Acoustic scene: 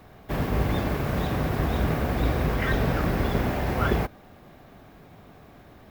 residential area